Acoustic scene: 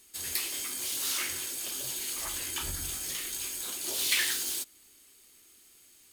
restroom